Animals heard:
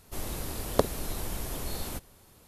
Eurasian Skylark